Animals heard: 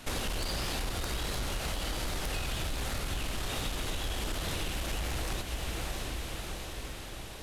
Eastern Wood-Pewee, Red-eyed Vireo, unidentified bird